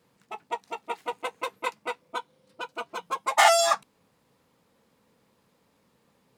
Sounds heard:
chicken and rooster, fowl, livestock and farm animals and working animals, animal